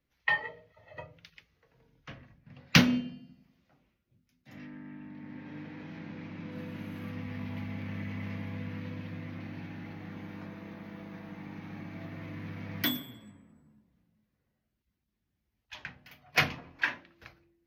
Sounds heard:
cutlery dishes, microwave